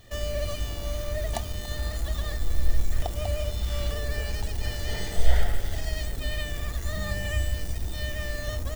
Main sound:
mosquito